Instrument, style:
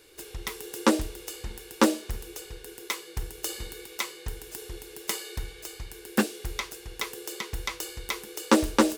drum kit, latin